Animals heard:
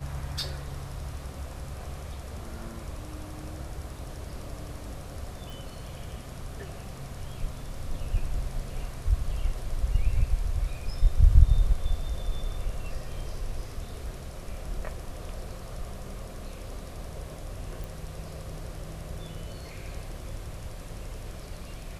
American Goldfinch, Red-winged Blackbird, Song Sparrow, Wood Thrush, unidentified bird